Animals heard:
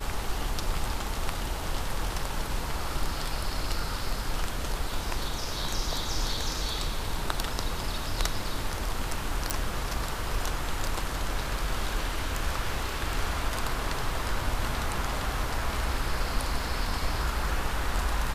Ovenbird, Pine Warbler